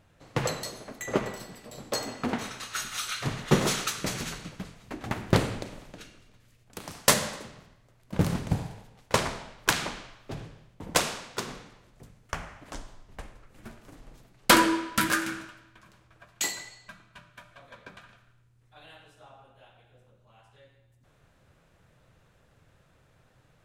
room ransack 2
A recording made of the stage manager and director pretending to be nazi officers searching for valuables in an apartment on the set of a production of The Diary of Anne Frank.
Stomping, knocking things over, pushing things around. Opening and closing drawers, but not actually breaking anything.
This recording was cut short as a plastic bowl was knocked over, making a distinctly anachronistic sound...
(recently renamed)
bowl, frank, tableware, stomp, crash, clatter, anne, violence, silverware, glass, ransack, plastic